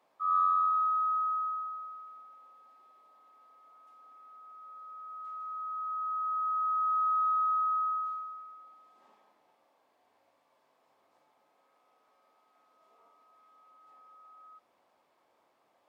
a shotgun mike and speakers + amp